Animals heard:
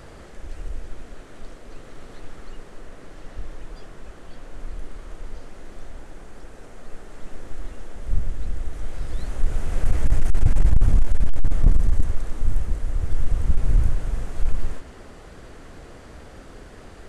Hawaii Amakihi